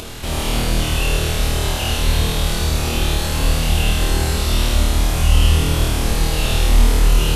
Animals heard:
Red-eyed Vireo